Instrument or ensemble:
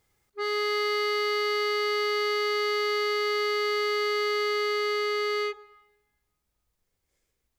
accordion